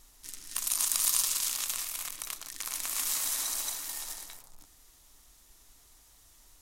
A sound of filling cereal into a bowl.
bowl, cereal, filling